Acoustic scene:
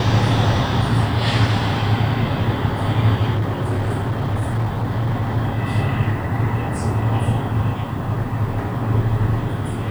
residential area